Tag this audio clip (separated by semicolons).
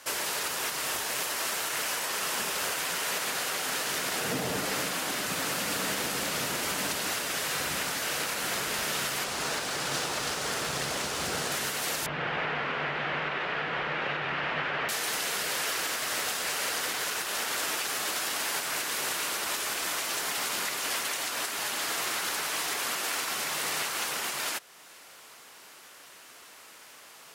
Rain; Storm; Weather; Thunderstorm; Thunder